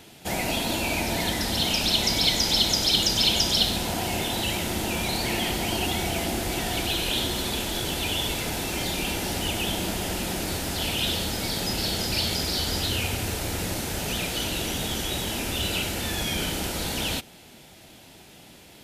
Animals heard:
Blue Jay, Ovenbird, Red-eyed Vireo, Rose-breasted Grosbeak, Veery